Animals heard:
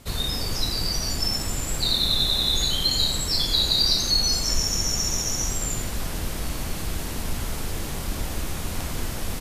Winter Wren